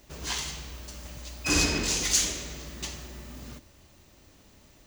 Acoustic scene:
elevator